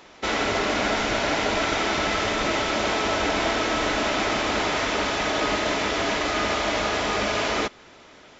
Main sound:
fan